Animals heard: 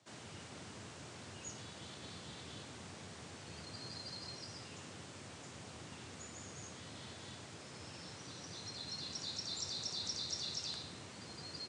Black-capped Chickadee, Black-throated Green Warbler, Ovenbird, Yellow-rumped Warbler